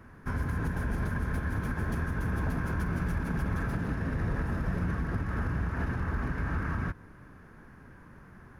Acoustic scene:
car